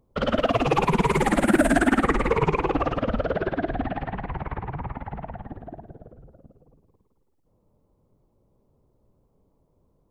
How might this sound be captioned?
CP Moon Buggy
I was just thinking of a hover-scooter, or something like that. Could possibly be used for a number of passing sci-fi vehicles.